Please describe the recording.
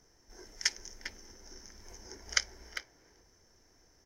The cracking of a vinyl.
Recorded with an Alctron T 51 ST.
{"fr":"Grésillements vinyle 1","desc":"Les grésillements d'un vinyle.","tags":"musique vinyle gresillement retro"}